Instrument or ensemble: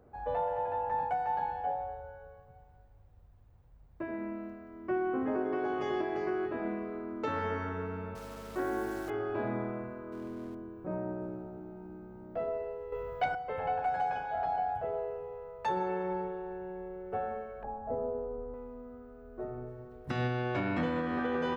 solo piano